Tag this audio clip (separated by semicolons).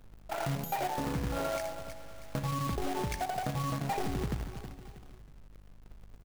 ambient; glitch; idm; nes; snes